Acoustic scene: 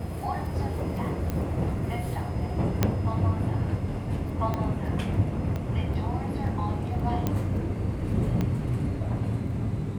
subway